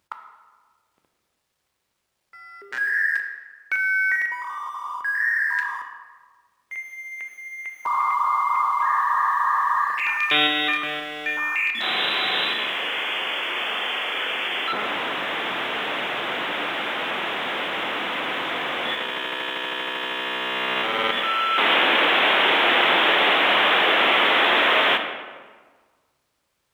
A recording of a computer connecting to the internet with AOL using a dial up modem.
modem, aol, dial-up